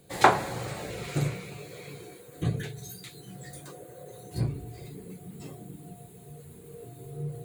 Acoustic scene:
elevator